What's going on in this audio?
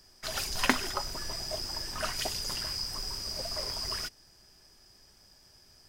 canoe in flooded forest
Sitting in an indio-canoe riding through the flooded rainforest and listening to the sounds of nature. Sony-datrecorder.